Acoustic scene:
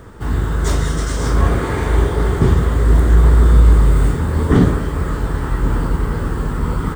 residential area